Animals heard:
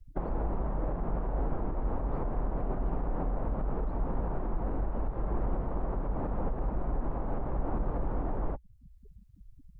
Hawaii Amakihi, House Finch